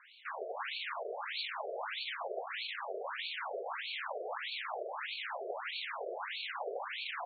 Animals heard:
Canada Warbler